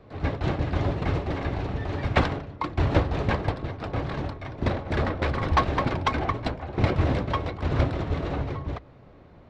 metal rollcage rattle 4 heavy
Foley SFX produced by my me and the other members of my foley class for the jungle car chase segment of the fourth Indiana Jones film.
heavy, metal, rattle, rollcage